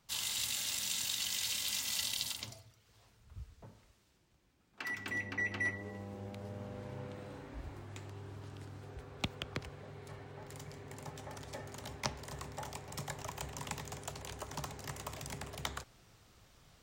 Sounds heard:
footsteps, keyboard typing, microwave, running water